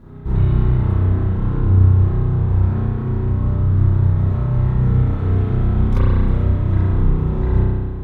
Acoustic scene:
car